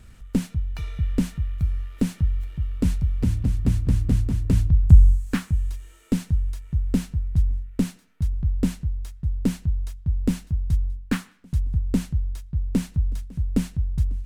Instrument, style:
drum kit, rock